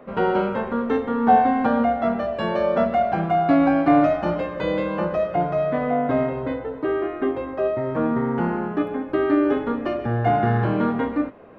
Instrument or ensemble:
solo piano